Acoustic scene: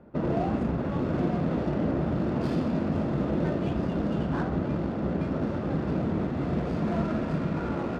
subway